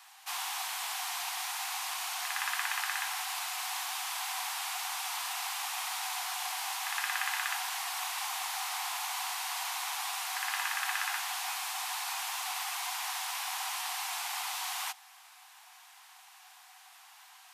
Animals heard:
Downy Woodpecker